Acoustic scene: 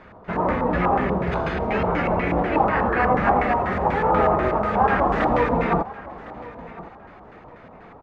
crowded indoor